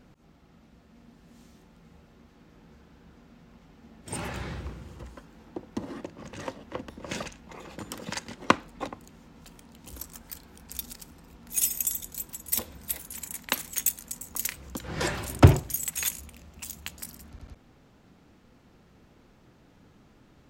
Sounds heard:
keychain, wardrobe drawer open close